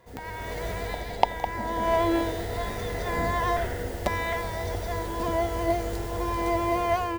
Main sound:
mosquito